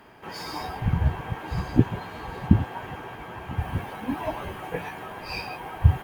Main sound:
sigh